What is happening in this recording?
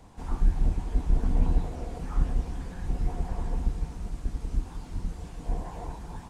Random plane recorded from my window with a tape recorder.
aeroplane, aircraft, airplane, aviation, flight, flying, jet, plane